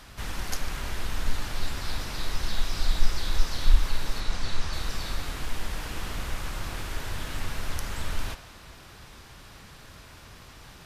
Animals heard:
Ovenbird